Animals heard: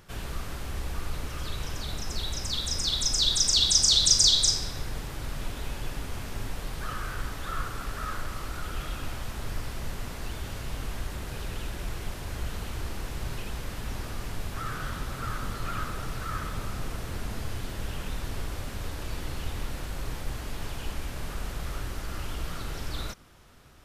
American Crow, Ovenbird